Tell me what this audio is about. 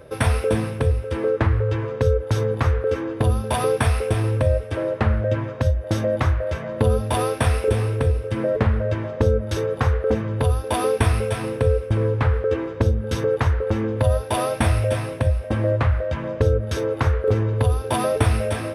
Solomon house loop.
Synths:Ableton live,Silenth1,kontakt.